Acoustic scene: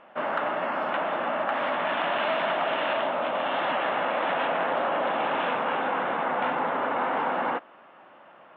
subway station